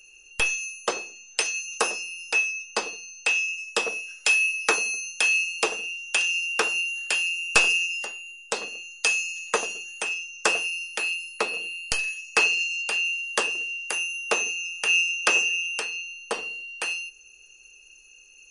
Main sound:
hammer